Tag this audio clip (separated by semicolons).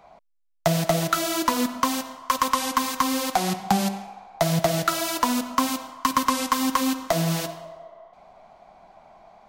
lead; synth; pluck; bigroom; drop